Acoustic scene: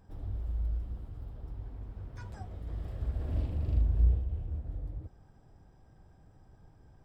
bus